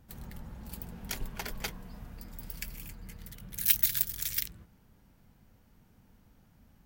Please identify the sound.
Opening a front door from the inside, walking outside and closing the door, then locking it. Keys jingle at the end. It is a summer day outside.